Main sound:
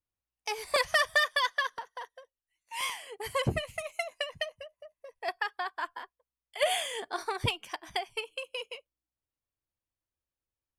laughter